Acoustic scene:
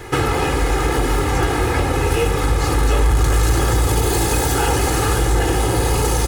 street